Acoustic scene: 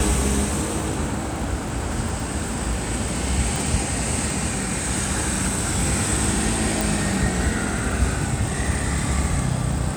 street